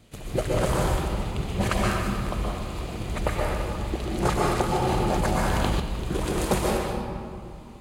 Islanti, muta kuplii, kiehuu, kuuma lähde, mutalähde / Iceland, geothermal mud boiling, bubbling, hot spring, a close sound
Savilähteen kuplintaa, pientä porinaa ja isoja, paksuja loiskahduksia. Lähiääni.
Paikka/Place: Islanti / Iceland
Aika/Date: 1981
Boil, Bubble, Clay, Field-Recording, Finnish-Broadcasting-Company, Geoterminen, Iceland, Islanti, Kiehua, Kuplat, Kuplia, Mud, Muta, Pool, Pulputtaa, Pulputus, Savi, Soundfx, Tehosteet, Yle, Yleisradio